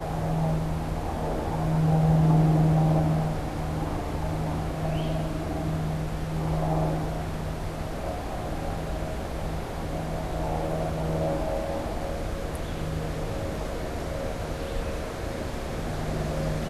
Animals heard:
Great Crested Flycatcher